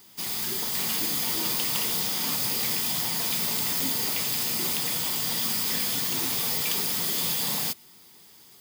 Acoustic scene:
restroom